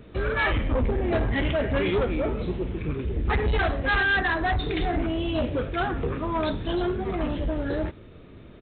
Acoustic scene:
park